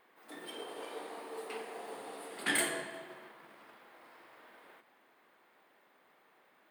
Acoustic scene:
elevator